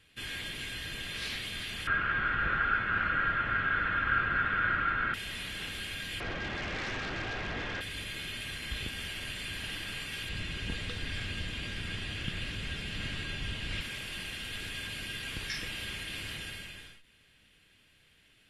24.12.2010: about 15.00. my family home. the sound of pipes. corridor. Jelenia Gora (Low Silesia region, south-west Poland).
swoosh, field-recording, water, pipes